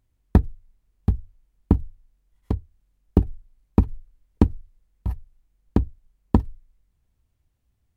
Bashing, Cardboard Box, Interior, A
Raw audio of hitting a small cardboard box with my hands with the recorder placed inside the box, as requested.
An example of how you might credit is by putting this in the description/credits:
The sound was recorded using a "H1 Zoom V2 recorder" on 5th January 2017.
Interior, Hitting, Box, Bashing, Cardboard